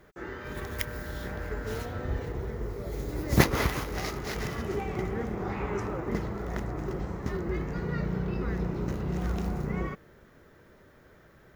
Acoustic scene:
residential area